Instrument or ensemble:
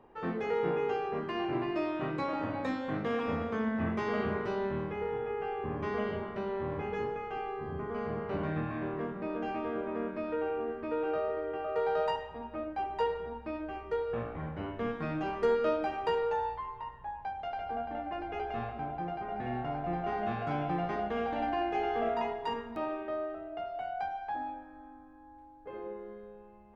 solo piano